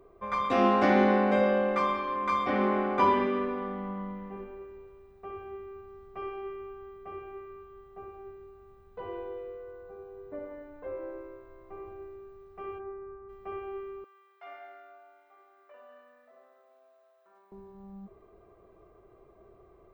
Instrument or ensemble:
solo piano